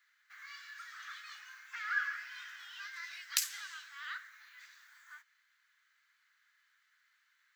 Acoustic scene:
park